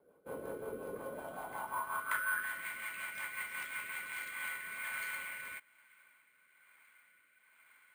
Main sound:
pump